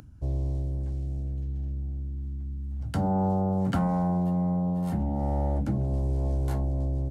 Double bass upright bass - Dark- ambient
Double bass upright bass - dark ambience madness
dark, Double, upright